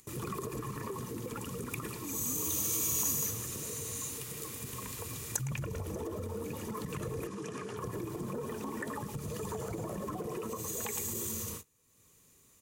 Underwater scuba diver
An audio channel extracted from GoPro footage of a scuba diver exploring underwater.